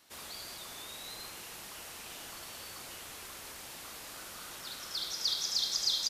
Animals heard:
American Crow, Eastern Wood pewee, Ovenbird